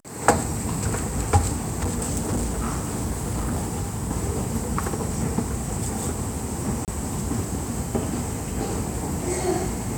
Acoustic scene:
subway station